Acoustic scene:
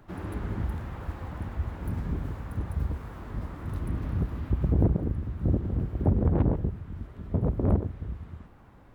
residential area